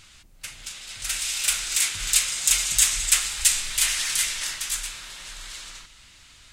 fast pull 2
a second fast, loud, quick pull of the scrim across the stage.
This is a recording of a person running across the stage pulling a scrim that was hung on a track so we could divide the stage. The sound was so distinctive that I decided to record it in case i wanted to use it for transitions and blackouts.
This is part of a pack of recordings I did for a sound design at LSU in 2005.
loud, scrim, track, theatre, pull, curtain, metal